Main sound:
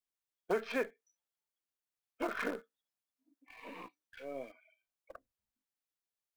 sneeze